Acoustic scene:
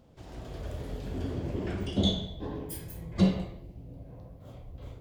elevator